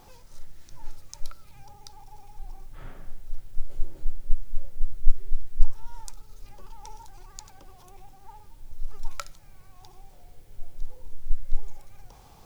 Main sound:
mosquito